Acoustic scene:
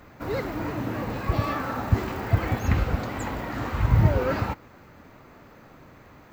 park